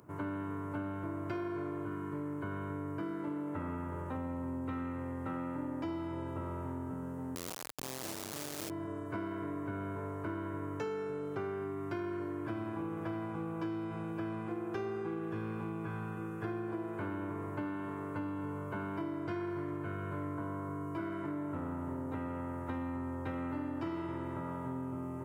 "Faded Expressions" music for your project
Faded Expressions is an ambient piece of music that I created - and you can use it for your projects. This has always been one of my favorites and I now give it off to you and the creative minds out there. Hope you can do something with it.
to credit, credit
Nicholas "The Octopus" Camarena.
Nicholas "The Octopus" Camarena
ambient, cinematic, dramatic, expressions, faded, free, music, piano, soundtrack, tragedy